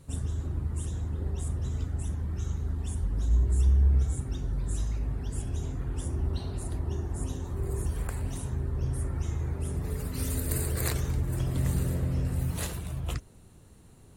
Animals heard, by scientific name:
Yoyetta repetens